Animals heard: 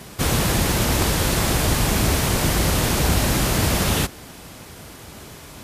Red-eyed Vireo